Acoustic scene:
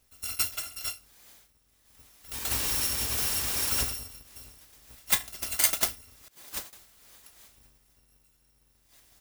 kitchen